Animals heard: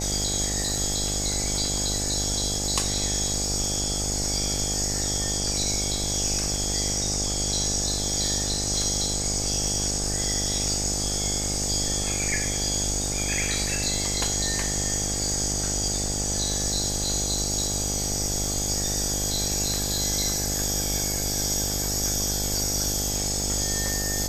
Black-billed Thrush, Cinereous Tinamou, Hauxwell's Thrush, Rufous-fronted Antthrush, unidentified bird